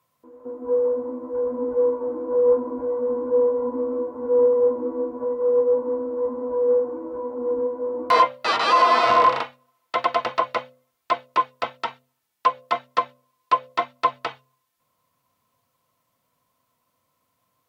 Making weird sounds on a modular synthesizer.